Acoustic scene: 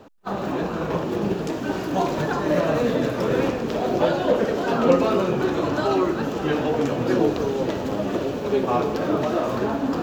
crowded indoor